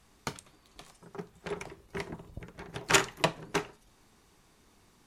Rummaging through objects
clatter, objects, random, rumble, rummage